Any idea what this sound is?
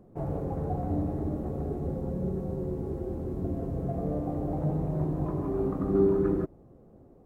Dark Ambient - Pad
Another dark ambient done with a Legowelt sample, wich consist of sounds from the Roland JV 2080. Also used my Kurzweil SP4-8 keyboard. Hope you like it.
Environment, Atmosphere, Dark, Ambient, Horror, Drone, Scary